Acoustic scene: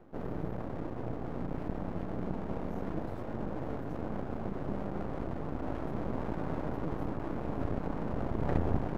car